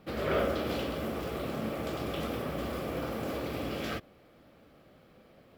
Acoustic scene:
restroom